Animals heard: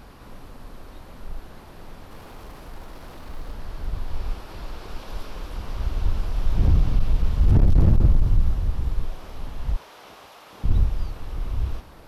Hawaii Amakihi